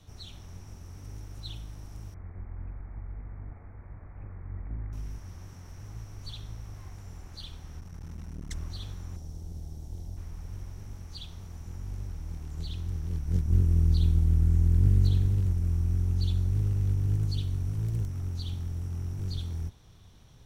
This is a recording of a single hummingbird feeding in a cluster of bee-balm. At first the bird's wing-beats are very quiet, blending in with the background ambiance.
The sound of the wing-beats increases and diminishes as the bird hovers and feeds at different flowers in the cluster. There are rustling sounds as its wings brush against leaves. All of this takes place within about 2 feet of the microphone.
From around 46 to 52 seconds the bird is directly in front of the microphone, looking at it as if to see if it was some sort of flower.
This was recorded using an M-Audio Microtrack hanging from a string, using the "T" stereo mic that is standard with the unit.